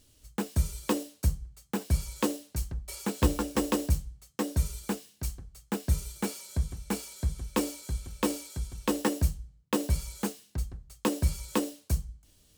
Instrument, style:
drum kit, afrobeat